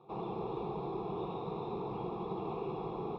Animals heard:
Eastern Wood-Pewee, unidentified bird